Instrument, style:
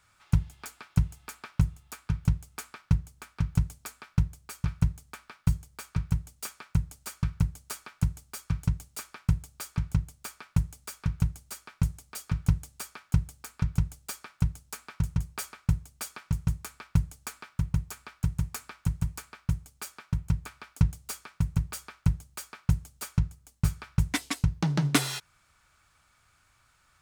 drum kit, afrobeat